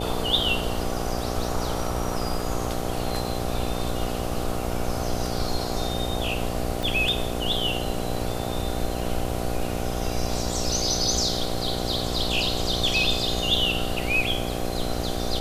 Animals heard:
American Robin, Black-capped Chickadee, Black-throated Green Warbler, Chestnut-sided Warbler, Eastern Wood pewee, Ovenbird, Scarlet Tanager